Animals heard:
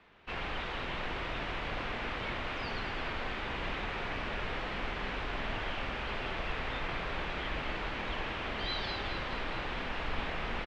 Eurasian Skylark, Hawaii Amakihi